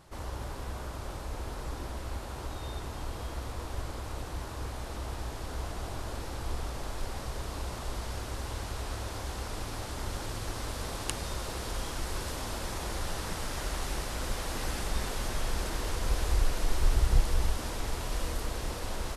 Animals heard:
Black-capped Chickadee